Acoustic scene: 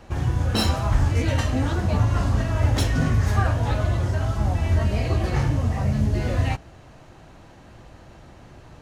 restaurant